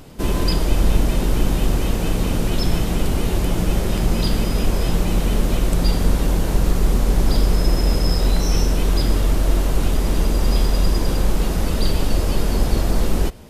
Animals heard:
Black-throated Green Warbler, Dark-eyed Junco, Hairy Woodpecker, Red-breasted Nuthatch, Yellow-rumped Warbler